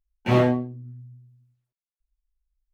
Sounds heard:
bowed string instrument, musical instrument, music